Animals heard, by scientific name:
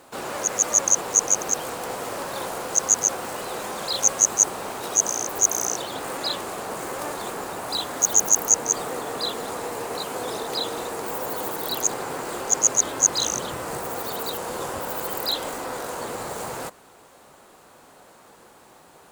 Eumodicogryllus theryi